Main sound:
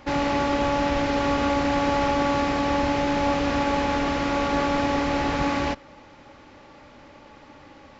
fan